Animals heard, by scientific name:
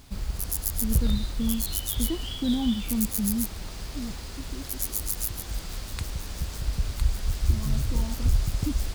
Chorthippus vagans